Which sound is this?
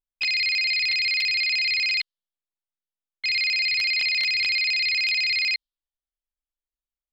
Cellphone ringing sound made with Audacity.
Phone-ringing, Phone, ringing, ring, telephone